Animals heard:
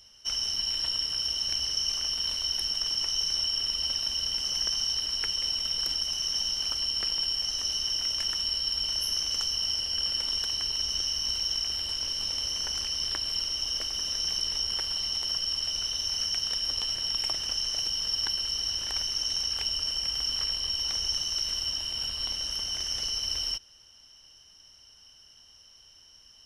White-eared Ground-Sparrow